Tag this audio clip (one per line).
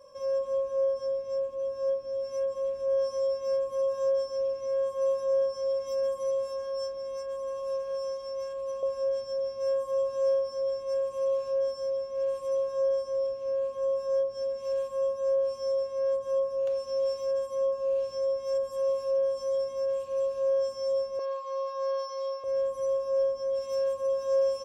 00-M002-s14
rim
rub
water
wineglass